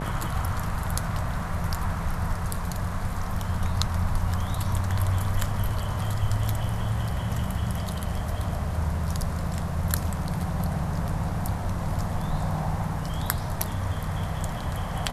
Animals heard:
Northern Cardinal